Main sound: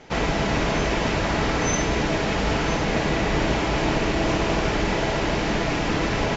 fan